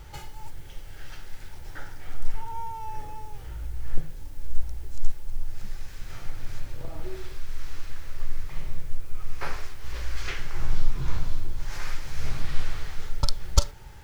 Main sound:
mosquito